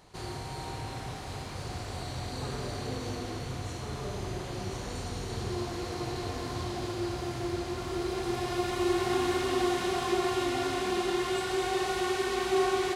railway station 2
Krakow railway station ambience
rail, railway, railway-station